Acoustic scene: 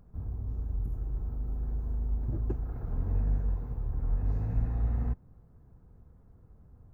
car